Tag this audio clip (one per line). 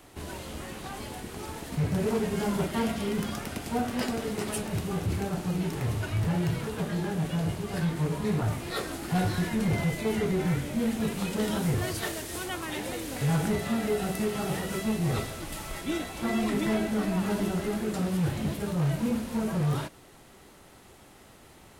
alfonso
chile
commerce
meiggs
paseo
retail
salvador
san
sanfuentes
santiago
street
trade